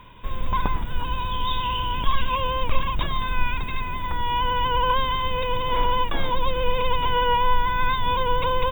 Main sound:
mosquito